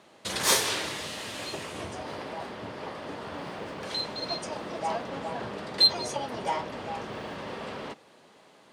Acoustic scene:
bus